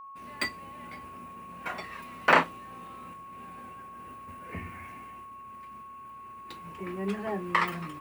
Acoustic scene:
restaurant